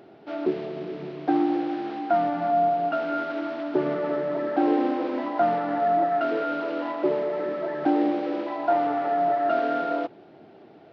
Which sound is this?
This is a long sample I made so producers can sample pieces of it and flip in their own way. Also it is 146bpm and is sequenced into individual 4 bar loops, so you could just place on a grid and chop every 4 bars to get all the individual loops.
electronic, hip-hop, loop, music-loop, rap, sample, trap, vinyl-sample